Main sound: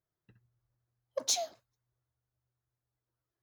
sneeze